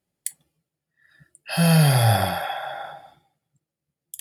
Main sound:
sigh